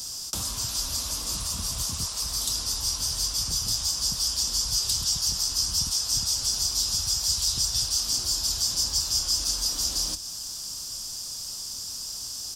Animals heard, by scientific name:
Cicada orni